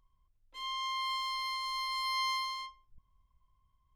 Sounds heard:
bowed string instrument, musical instrument, music